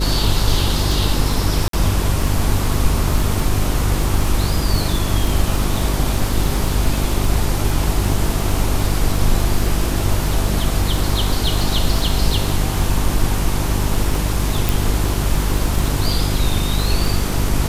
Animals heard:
Black-throated Blue Warbler, Eastern Wood pewee, Ovenbird